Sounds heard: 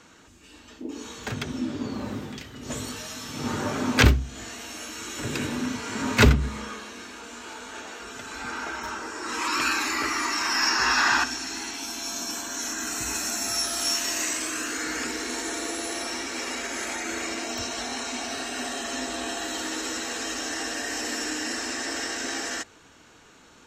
vacuum cleaner, wardrobe drawer open close